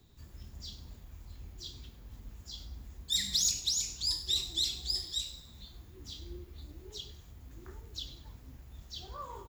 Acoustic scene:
park